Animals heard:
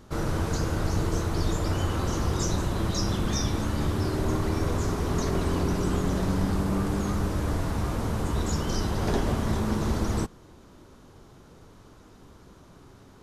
Rufous-capped Warbler